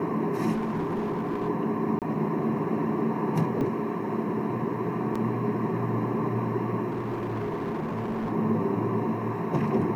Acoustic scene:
car